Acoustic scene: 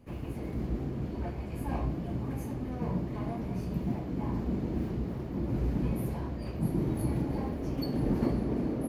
subway